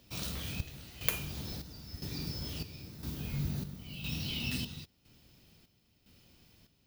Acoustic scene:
park